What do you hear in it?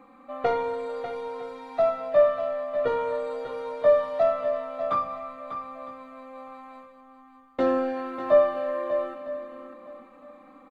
reverberated sad happiness loop
happy, sad, loop